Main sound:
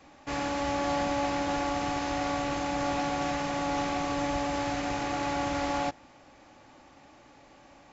fan